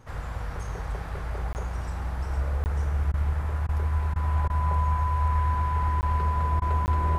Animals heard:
Downy Woodpecker